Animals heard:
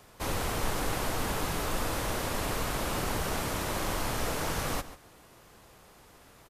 Dusky Flycatcher